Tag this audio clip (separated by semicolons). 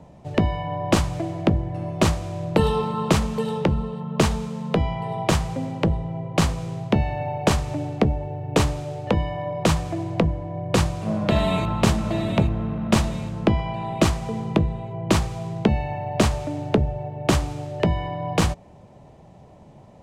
techno; loop; 110bpm; original; electronic; rave; effect; snare; music; voice; fx; house; synth; Vintage; electro; panning; pan; sound; club; dance; kick; trance; beat